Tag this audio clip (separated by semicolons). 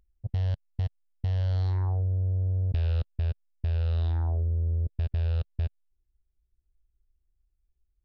loop; dance; bass; techno; electro; electronic; synth; trance